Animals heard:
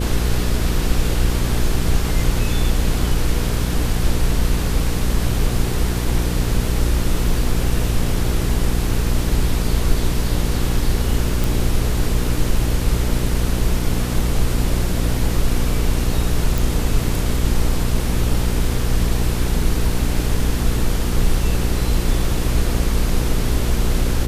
Hermit Thrush, Ovenbird